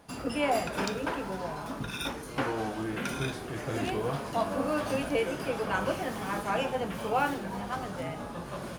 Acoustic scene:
restaurant